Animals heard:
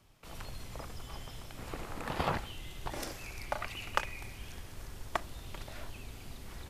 Rose-breasted Grosbeak, Winter Wren